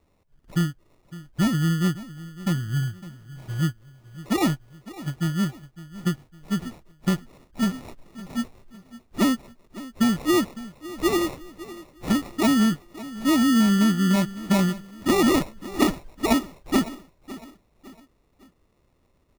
Human Male Crazy Mumbles 1
Had a friend mumble.
crazy, human, male, mumble, noises